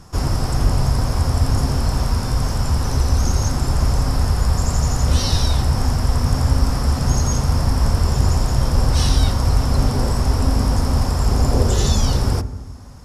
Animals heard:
Black-capped Chickadee, Gray Catbird